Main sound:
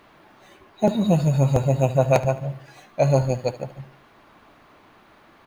laughter